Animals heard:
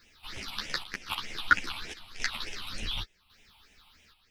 Iiwi